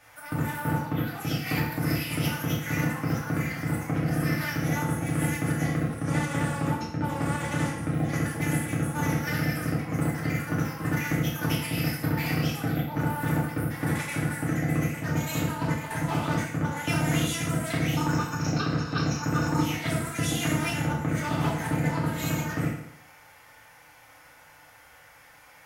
novasound200beedances
You listen to what is called a bee dance. When a bee has found flowers that hold abundantly of nectar, it returns to the bee hut with good news. The lucky bee starts dancing i.e. takes small steps and vibrates the wings. The other workers hear the noise and want to know what the cousin got to tell. By touching the Messenger with their antennas and listening to the vibrational 'song' they get information so detailed that they can fly kilometer or two and land exactly where the first be had done the discovery. The taping illustrates the stepping bee dance and the babbling illustrates the transfer of data.
dance, bees, Buzz, vibrate